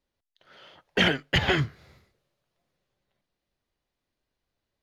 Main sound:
cough